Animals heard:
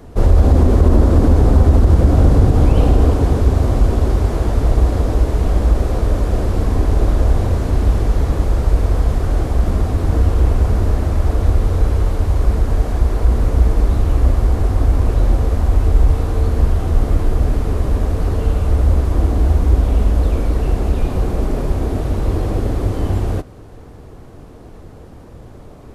Great Crested Flycatcher